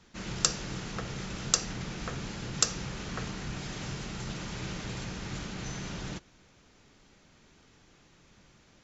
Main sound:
valve